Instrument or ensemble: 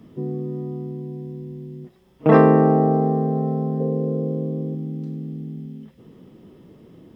electric guitar